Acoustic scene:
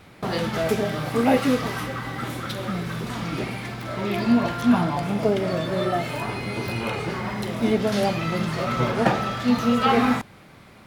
crowded indoor